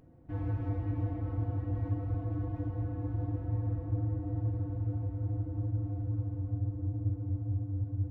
eerie bell
A kinda creepy bell sound that i made in audacity
ringing, bell, metalic, clang, clanging, gong, bong